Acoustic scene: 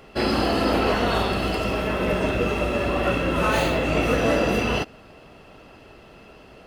subway station